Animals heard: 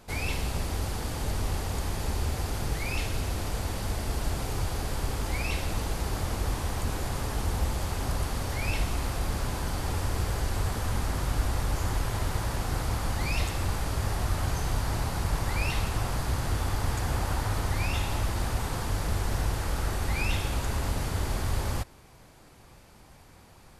Great Crested Flycatcher